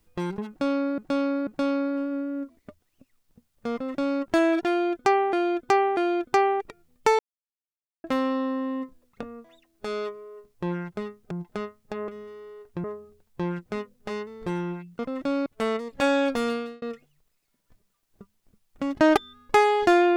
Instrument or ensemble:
acoustic guitar